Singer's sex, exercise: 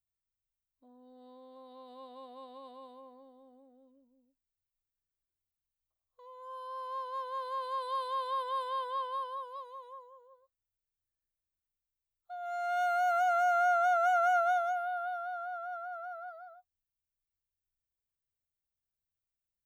female, long tones